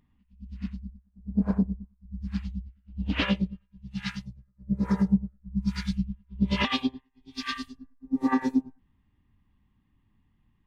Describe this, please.
A trance Fx.
Dance, Fx, Processed, Trance, Psytrance